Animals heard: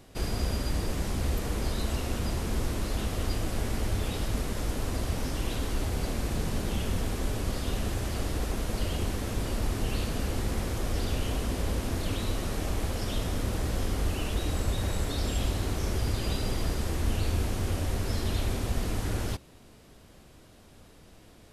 Red-eyed Vireo, Song Sparrow